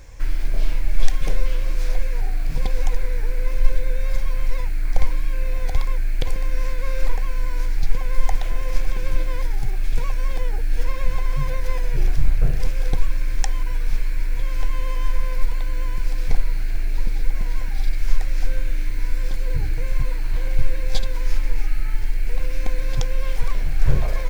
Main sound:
mosquito